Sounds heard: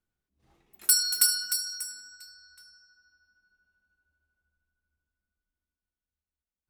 doorbell, door, domestic sounds and home sounds, alarm